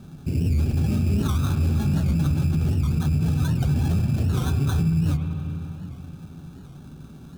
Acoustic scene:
car